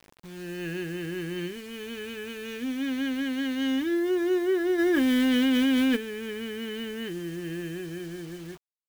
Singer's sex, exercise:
male, arpeggios